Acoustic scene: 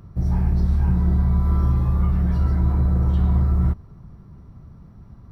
elevator